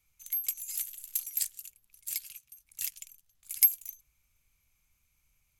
Sound of keys moving around. I used it to emphasize a guy walking.
foley, movement